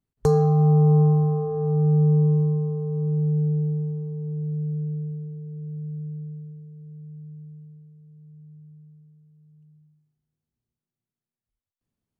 Very simply, a metal salad spinner, pinged by my finger.
bell, hit, metallic